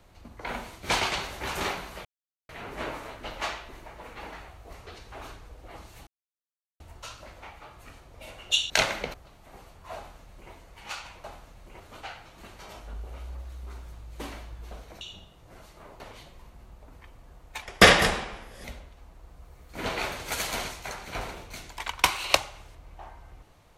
A little sound effect quickly recorded for the sound of bagging a purchase.